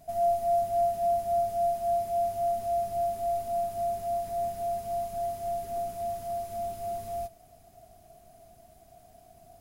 Singing Bowl 3 (small)/ Klangschale 3
Just a simple, clear singing bowl :)